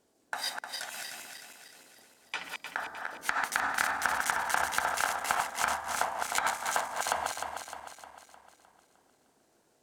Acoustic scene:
kitchen